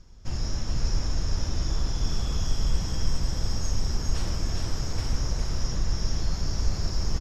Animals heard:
Chestnut-winged Foliage-gleaner